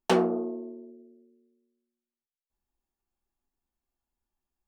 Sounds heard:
snare drum, drum, percussion, musical instrument, music